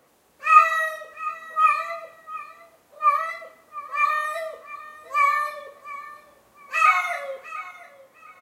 young male cat dying to get outside to sow some wild oats.
Recorded with Zoom H4n.